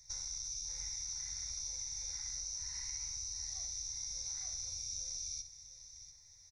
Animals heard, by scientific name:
Boana albopunctata, Boana lundii, Physalaemus cuvieri